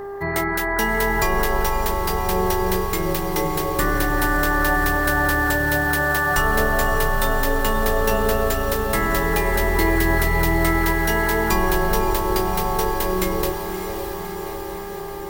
the musican
I made this sound with lmms. Just listen and decide if you like it or not... I used three SynthAddSubFX plugins and some other like kicker too. You dont have to credit. Write in the comments for what you used it!
electronic, Ambiance, sci-fi, music, atmosphere